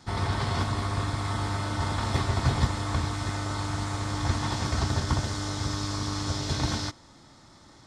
tube radio shortwave longwave noise interference lightning strikes
Listening to the shortwave during a thunder storm, you can hear the lightning strikes introduce short static noises to the signal, captured on an old tube radio with a long antenna.